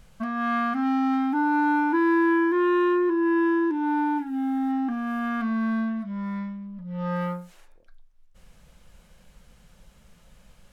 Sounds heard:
wind instrument and woodwind instrument, musical instrument, music